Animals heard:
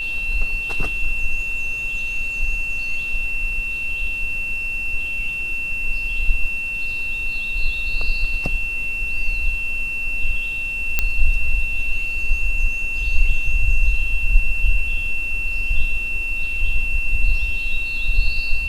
Black-and-white Warbler, Black-throated Blue Warbler, Eastern Wood pewee, Red-eyed Vireo